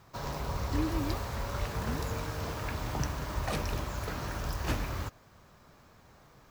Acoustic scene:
park